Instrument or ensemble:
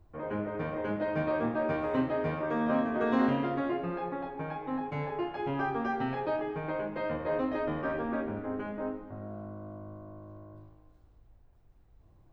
solo piano